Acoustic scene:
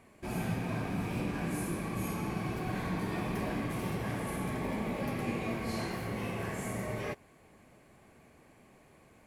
subway station